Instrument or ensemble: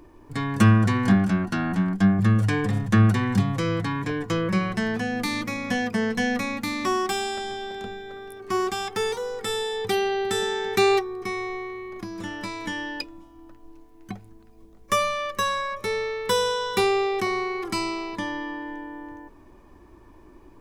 acoustic guitar